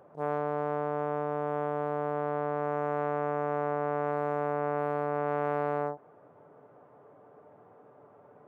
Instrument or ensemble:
trombone